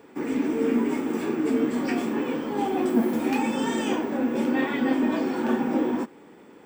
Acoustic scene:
park